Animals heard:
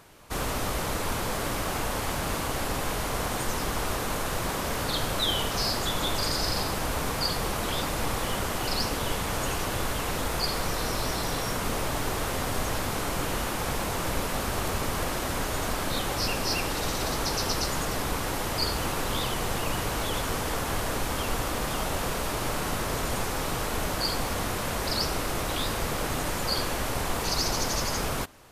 Dusky Flycatcher, Fox Sparrow, MacGillivray's Warbler, Mountain Chickadee, Western Tanager